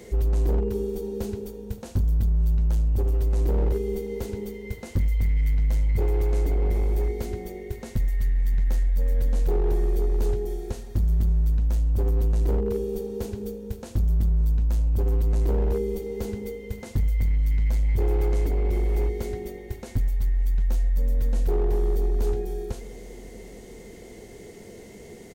Sample I made in Ableton. It was going to be a song, but I erased the files so it sits as is.
I don't need any props, but if you use it, I'd love to see what you used it for! :3
-DJ Pembroke
Peaceful, Rhythm, Looped, Trip-Hop, Ambient, Beat, Chill, spatial, Drum, Hip-hop, Relaxing, Loop, Ableton, Smooth